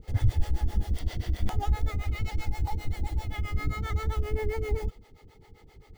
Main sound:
mosquito